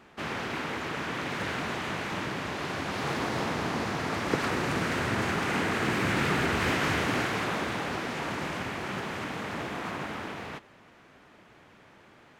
WATRWave small waves breaking at deadman's cove TK SASSMKH8020
A small inlet where waves come to a sandy beach and swirl around some rock formations.
Microphones: Sennheiser MKH 8020 in SASS
Recorder: Zaxcom Maxx
relaxing, shore, splash, ocean, nature, waves, water, beach, field-recording, sea, outside, slosh